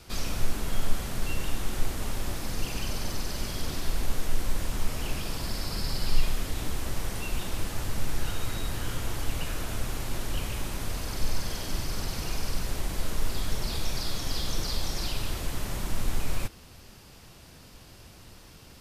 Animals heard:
Black-capped Chickadee, Chipping Sparrow, Ovenbird, Pine Warbler, Red-eyed Vireo